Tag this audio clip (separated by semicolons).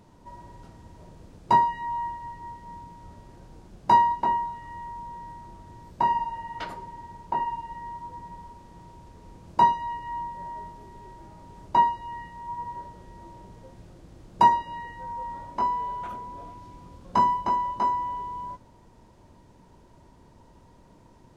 background; noise; piano; tune